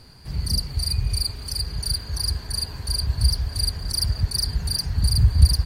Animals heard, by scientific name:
Gryllus campestris